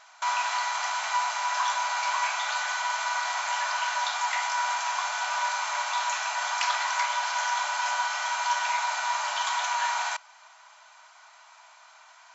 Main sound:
pump